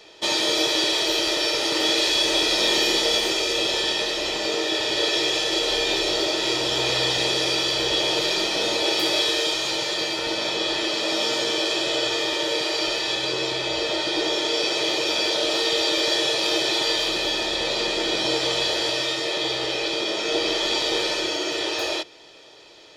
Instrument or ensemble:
suspended cymbal